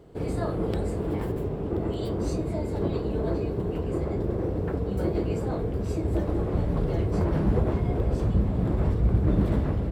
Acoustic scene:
subway